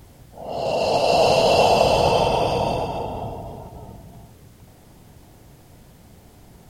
breathe out (6)
A single breath out
Recorded with AKG condenser microphone M-Audio Delta AP
human, air, breathing, breath